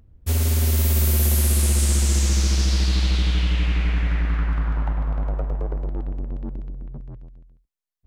Bassic Noise Sweep
effect, fx, riser, rising, sound-effect, sweep, sweeper, sweeping